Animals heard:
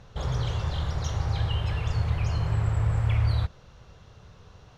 Gray Catbird, Ovenbird